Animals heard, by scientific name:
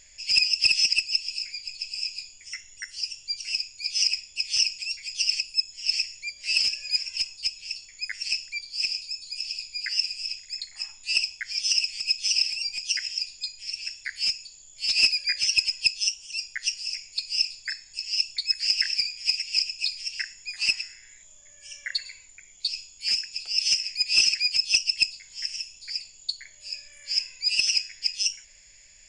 Dendropsophus minutus, Dendropsophus nanus, Phyllomedusa sauvagii, Physalaemus albonotatus, Pithecopus azureus